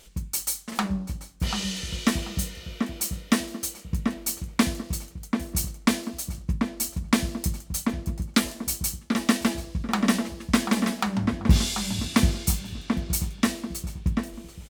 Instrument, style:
drum kit, rock